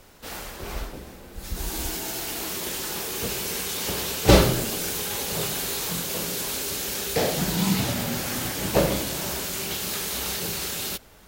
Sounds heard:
door open close, footsteps, running water